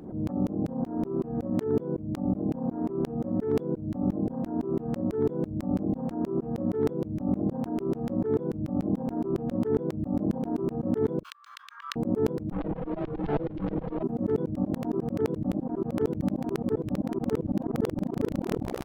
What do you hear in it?
rhodes chord fades
I recorded some chords on my Fender Rhodes into Logic and faded them. Then I took the different fade files and put them in order from short to long and back.